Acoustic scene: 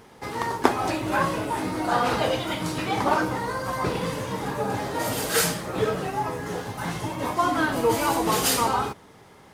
restaurant